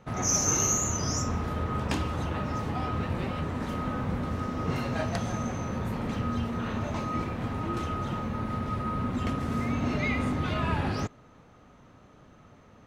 Downtown LA 05
One in a set of downtown los angeles recordings made with a Fostex FR2-LE and an AKG Perception 420.